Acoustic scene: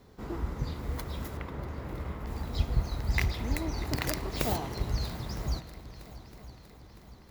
park